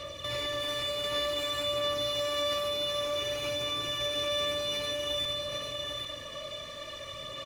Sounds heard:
bowed string instrument, musical instrument, music